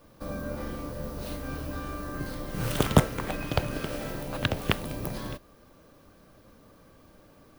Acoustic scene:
elevator